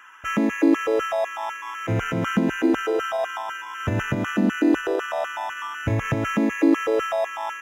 8 bit game loop 001 only organ long 120 bpm
game, nintendo, 8-bits, electronic, 120, sega, beat, gameloop, gameboy, 8, 8bit, bit, 8-bit, drum, synth, loops, bpm, bass, loop, gamemusic, free, mario, electro, music